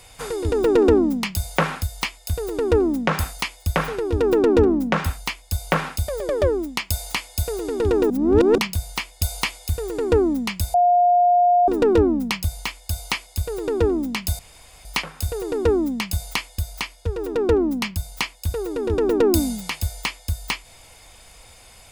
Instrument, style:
drum kit, latin